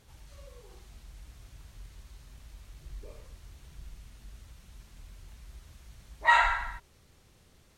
Dog Barking
Our two dogs barking from across the house when the garage door opened. One doesn’t make as much noise so it just sounds like one. He’s a poodle mix so it sounds small.
Animal, Bark, Clacking